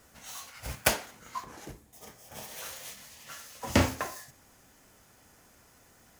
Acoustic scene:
restroom